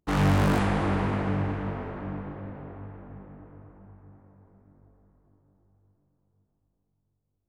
Entirely made with a synth and post-processing fx.
cinematic, sfx, sound-design, scary, dramatic